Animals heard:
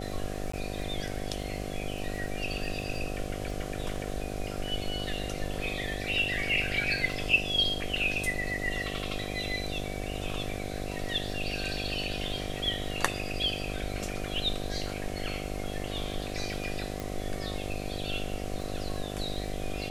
Apapane, Hawaii Akepa, Hawaii Amakihi, Iiwi, Red-billed Leiothrix